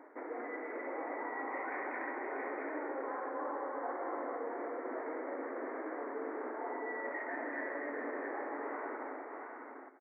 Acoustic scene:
subway station